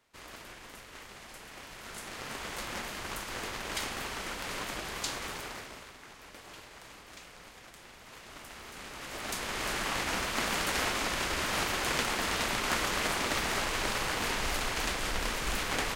rain on awning
Sharp rain sound on canvas awning over concrete stairwell, with some low rumbles from wind flapping the canvas. Recorded with microphones tucked behind ears for fairly good binaural effect.
binaural, rain, stereo